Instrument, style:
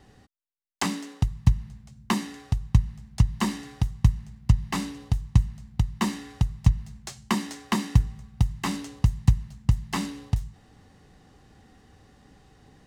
drum kit, rock